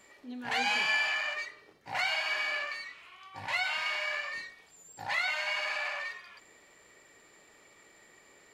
Content warning
Young pigs' slaughter. WARNING: this particular sample is very moving, at least for me. It begins with a cry and slowly fades out as the poor creature dies. Recorded in a country house's open yard near Cabra, S Spain. Sennheiser ME66 + MKH30, Shure FP24 preamp, Edirol R09 recorder. It was very hard for me to record this so I hope it's any use.
EDIT: I feel the need to clarify. This is the traditional way of killing the pig in Spanish (and many other countries) rural environment. It is based on bleeding (severance of the major blood vessels), which is not the norm in industrial slaughter houses nowadays (where stunning is applied previously to reduce suffering). I uploaded this to document a traditional practice - very cruel in my opinion - , for the sake of anthropological interest if you wish. Listeners can extract her/his own ethic/moral implications.